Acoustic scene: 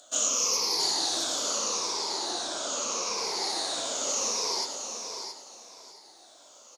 street